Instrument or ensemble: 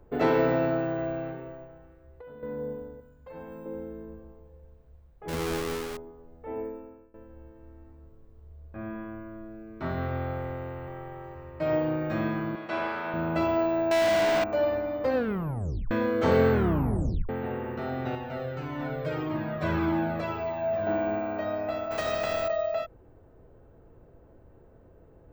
solo piano